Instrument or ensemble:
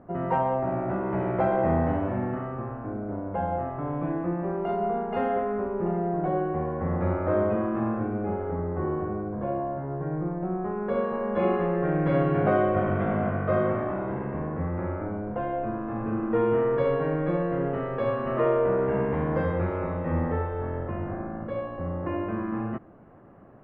solo piano